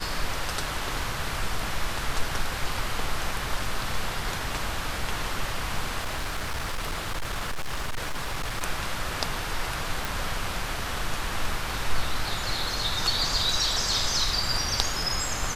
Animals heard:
Ovenbird, Winter Wren